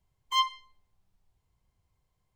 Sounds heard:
bowed string instrument, musical instrument, music